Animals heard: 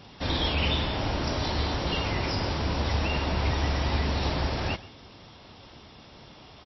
Black-capped Chickadee